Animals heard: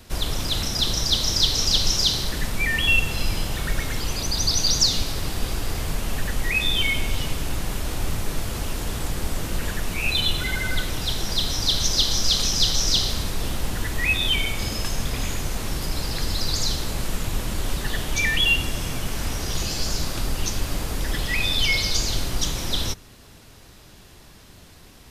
Black-and-white Warbler, Chestnut-sided Warbler, Ovenbird, Unknown, Wood Thrush